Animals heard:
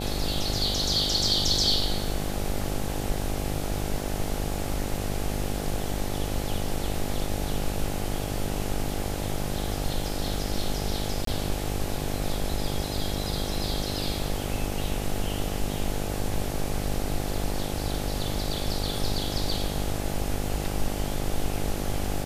Ovenbird, Scarlet Tanager